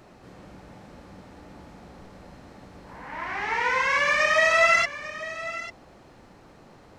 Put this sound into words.
two small mechanical sirens recorded with a h2 recorder in a factory building. one siren is very close, the other in a remote place. you can also hear the sound of a door and ambient noise.